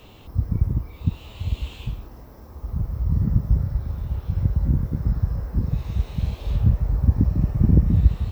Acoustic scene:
residential area